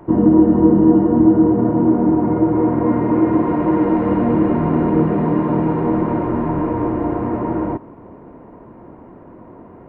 Mysterious Ambience Drone
Ambience, ambient, anxious, atmosphere, aura, background, drama, enigmatic, Mysterious, mystic, Room, sphinxlike, terrifying, thrill